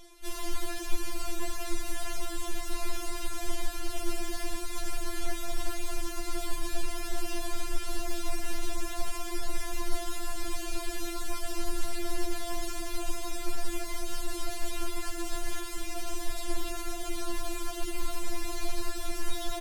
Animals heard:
Hermit Thrush, Winter Wren